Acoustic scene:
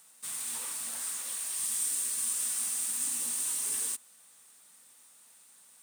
restroom